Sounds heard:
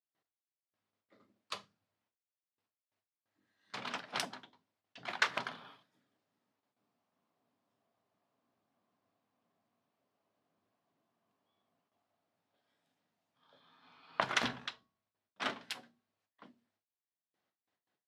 light switch, window open close